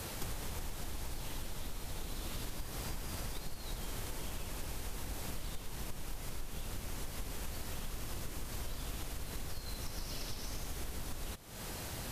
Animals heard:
Black-throated Blue Warbler, Eastern Wood pewee, Red-eyed Vireo